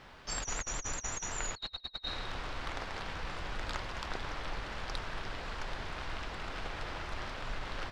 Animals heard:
Winter Wren